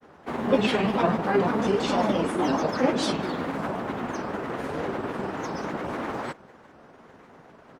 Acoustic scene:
subway station